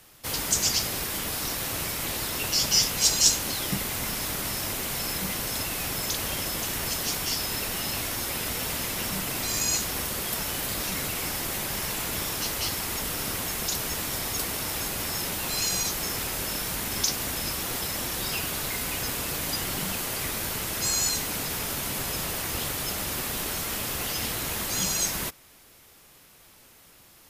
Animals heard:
Gray-backed Camaroptera, Red-faced Crombec, Tawny-flanked Prinia